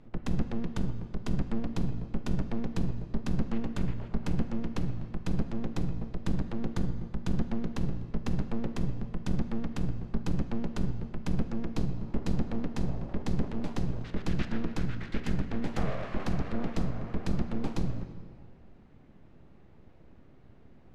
Rolling Techno.
Synths:Ableton live,Kontakt,Reason,Silenth1.
Bass, Beat, Clap, Dance, Drum, Drums, EDM, FX, HiHat, House, Kick, Loop, Minimal, Music, original, Snare, Stab, Techno